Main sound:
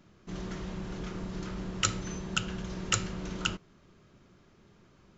valve